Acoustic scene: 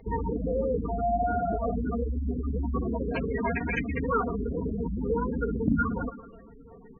residential area